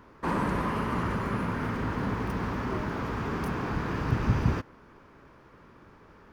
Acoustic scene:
street